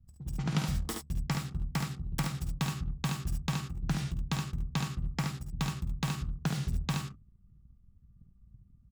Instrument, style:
drum kit, punk